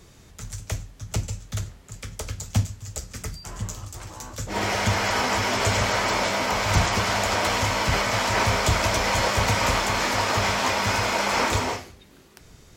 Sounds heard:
coffee machine, keyboard typing